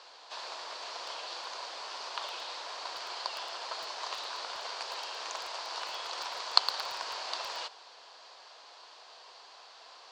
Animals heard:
Red-eyed Vireo